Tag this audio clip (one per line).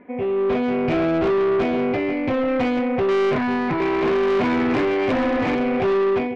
guitar
amplifier
gated
effect
amp
electric-guitar
gate